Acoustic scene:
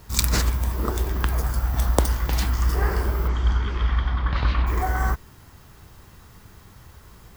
park